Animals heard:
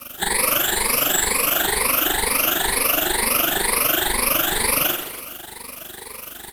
Golden-crowned Kinglet